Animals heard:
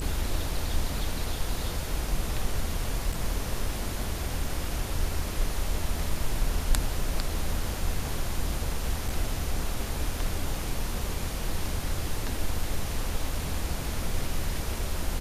Ovenbird